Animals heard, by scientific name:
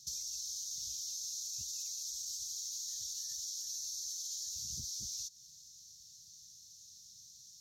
Magicicada tredecassini